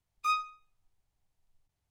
violin spiccato D#5
spiccato, violin